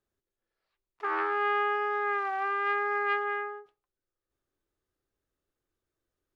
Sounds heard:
trumpet, brass instrument, musical instrument, music